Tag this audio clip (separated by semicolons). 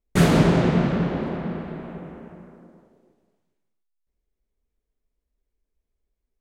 field-recording; hit; percussive; metal; drum; metallic; industrial; staub; percussion